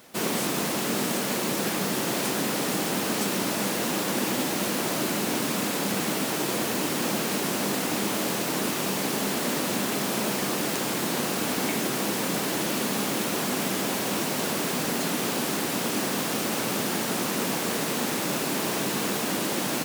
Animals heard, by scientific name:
Chorthippus eisentrauti